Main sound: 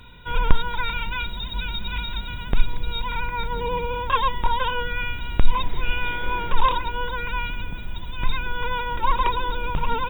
mosquito